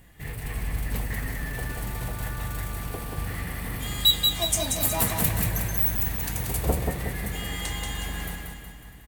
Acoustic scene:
bus